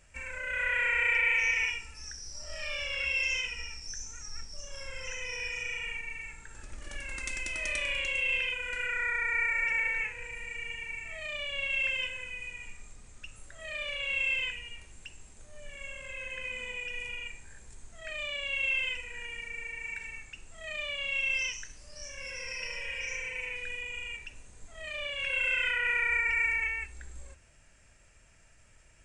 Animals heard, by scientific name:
Leptodactylus podicipinus, Physalaemus albonotatus